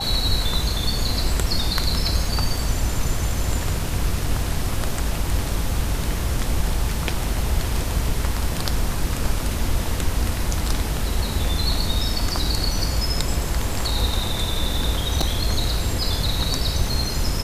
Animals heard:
Winter Wren